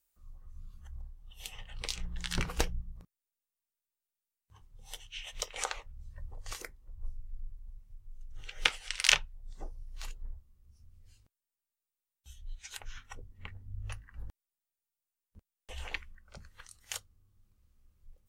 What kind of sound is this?
Turning plastic sheet 1
Turning plastic pages.
{"fr":"Tourner des pages plastifiées 2","desc":"Manipulation de pages plastiques.","tags":"plastique plastifée page feuille feuillet"}
plastic, fold, pages